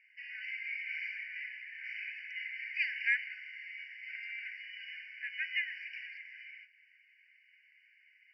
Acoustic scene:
cafe